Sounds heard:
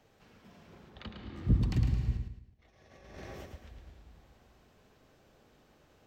door open close, footsteps, wardrobe drawer open close